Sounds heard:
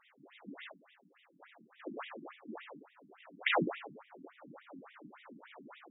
footsteps, window open close